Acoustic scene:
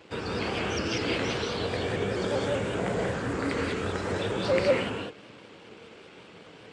park